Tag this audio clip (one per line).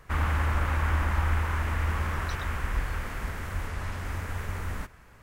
countrylane
plane
athmosphere
field-recording
cars
swallows
scotland